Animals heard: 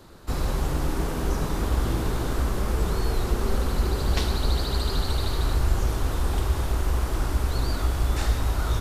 Black-throated Blue Warbler, Eastern Wood pewee, Pine Warbler